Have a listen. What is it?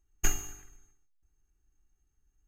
STAB 008 mastered 16 bit
An electronic percussive stab. A burst of distorted noise. Created with Metaphysical Function from Native Instruments. Further edited using Cubase SX and mastered using Wavelab.
industrial, electronic, percussion, short, stab